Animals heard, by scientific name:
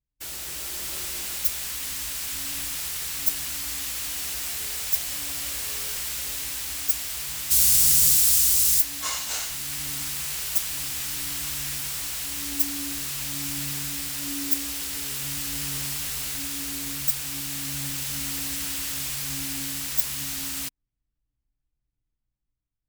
Yersinella raymondii